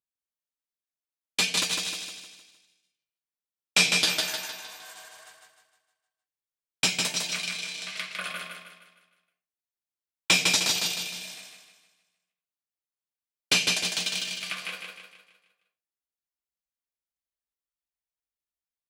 Falling Coins
cash, coins, fallen, money, picking